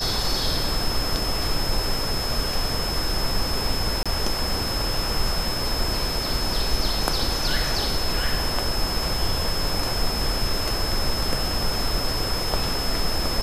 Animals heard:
Ovenbird